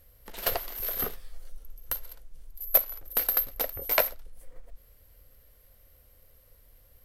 the Dry box of nails
a, box, nails